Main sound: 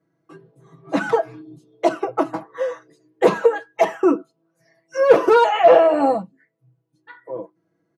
cough